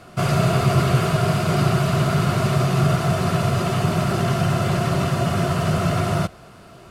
A kettle boiling
boiling, boiling-water, kettle, Kitchen, Tascam